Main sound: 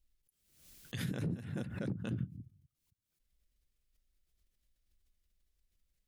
laughter